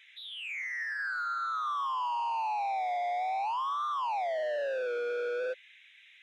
Colorino light probe, incandescent light, round bulb on & off
Pointing the Colorino at the light above my desk. The Pitch rises sharply from the resting level as I turn on the light. Slight movements of my hand give it more or less light, so the pitch varies. When it's pointed directly at the light it receives more than it can handle, like pegging a physical meter, it can't go any higher, so the AC modulation of the light isn't reflected in the tone anymore. When I turn off the light the pitch drops sharply to resting level = no light.
The Colorino Talking Color Identifier and Light Probe produces a tone when you hold down the light probe button. It's a pocket sized 2-in-1 unit, which is a Color Identifier/Light Detector for the blind and colorblind. The stronger the light source, the higher the pitch. The more light it receives, the higher the pitch. So you can vary the pitch by moving and turning it.
Recorded from line-in on my desktop using Goldwave. Low-pass filter was applied to lock out the 16khz sampling frequency.